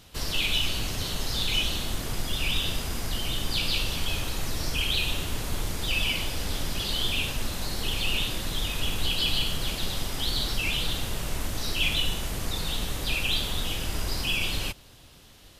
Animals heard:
American Goldfinch, Chestnut-sided Warbler, Dark-eyed Junco, Ovenbird, Red-eyed Vireo